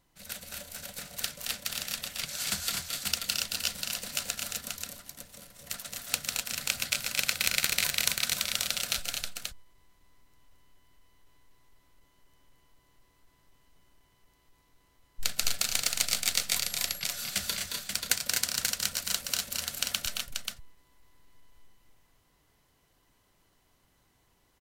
manual typewriter some end returns